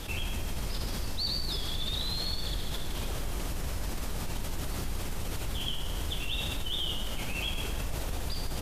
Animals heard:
Eastern Wood pewee, Hairy Woodpecker, Scarlet Tanager